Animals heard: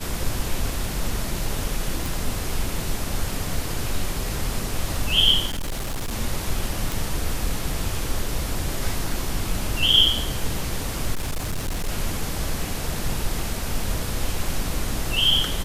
Veery